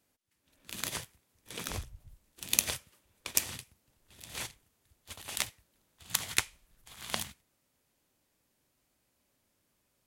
PEPPER MILL - 1
Sound of a pepper mill. Sound recorded with a ZOOM H4N Pro.
Son d’un moulin à poivre. Son enregistré avec un ZOOM H4N Pro.
pepper, seasoning, cook, ginger, kitchen